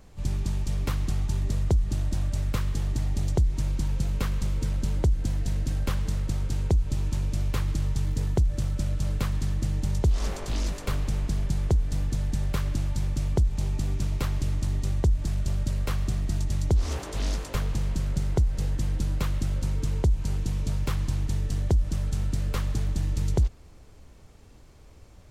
Action Background Music
Track: 46
Genre: Action
Trying new composition
background, bass, brass, dubstep, loop, music, rhythm, trance, trap